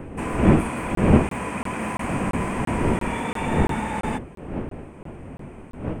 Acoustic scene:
subway station